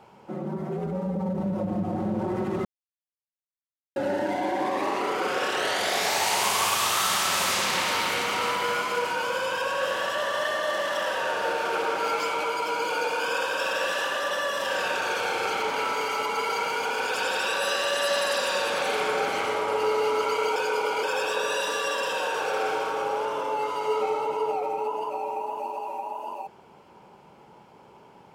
This was made with plate 140 reverbs, neve 1073 EQs, parallel processing a recording of a Triton being played into a Roland Space Echo.
uad, atmos, echo, scape, ambient, space